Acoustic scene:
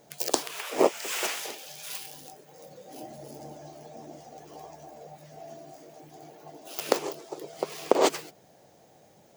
elevator